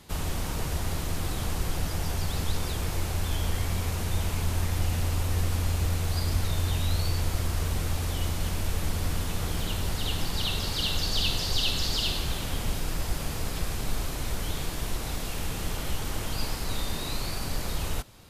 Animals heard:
Blue-headed Vireo, Chestnut-sided Warbler, Eastern Wood pewee, Ovenbird, Pine Warbler